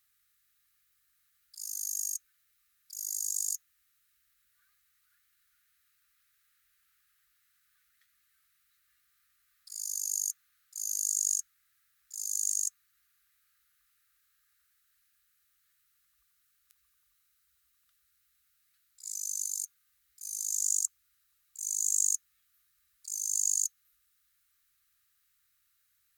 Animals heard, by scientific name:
Tettigonia cantans